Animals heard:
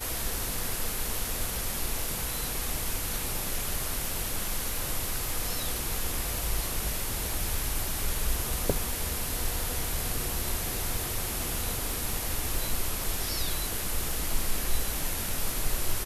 Hawaii Amakihi, Warbling White-eye